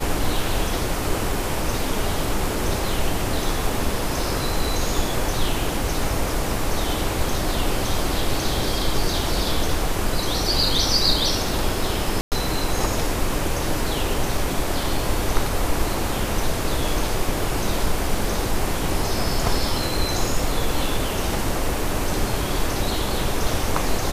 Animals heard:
Black-throated Green Warbler, Common Yellowthroat, Least Flycatcher, Ovenbird, Red-eyed Vireo, Yellow-rumped Warbler